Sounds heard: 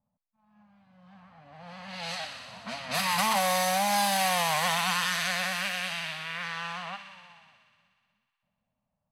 motorcycle, motor vehicle (road), vehicle